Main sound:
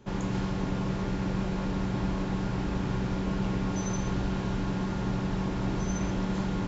pump